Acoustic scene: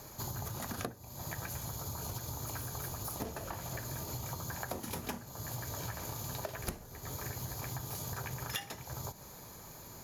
kitchen